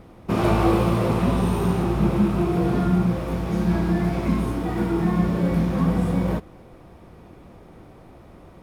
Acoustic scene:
cafe